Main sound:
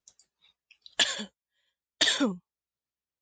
cough